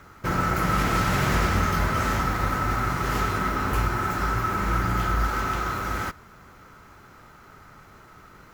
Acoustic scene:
restroom